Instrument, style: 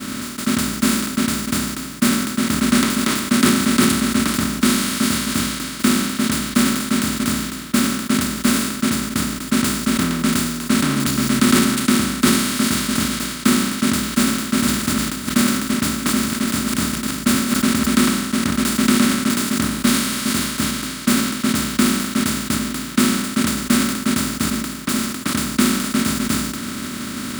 drum kit, middleeastern